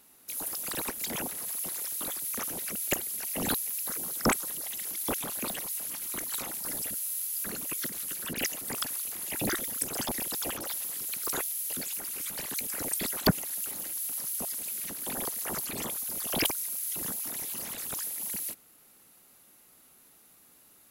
This sample is part of the “Wind” sample pack. Created using Reaktor from Native Instruments. This is some weird noise resembling water, but yet completely different.
soundscape, drone